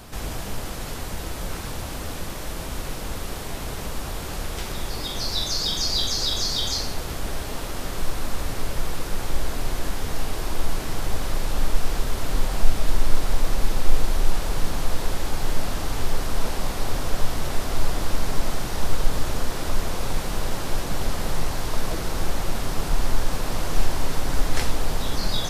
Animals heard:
Ovenbird